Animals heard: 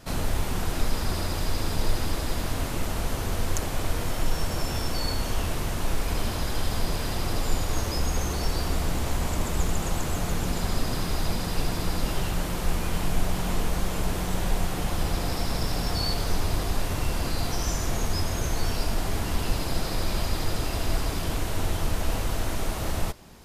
Black-throated Blue Warbler, Black-throated Green Warbler, Brown Creeper, Chipping Sparrow, Dark-eyed Junco, Winter Wren